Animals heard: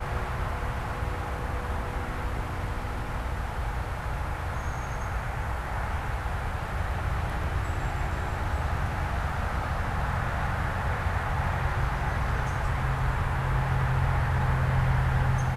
Downy Woodpecker, Ovenbird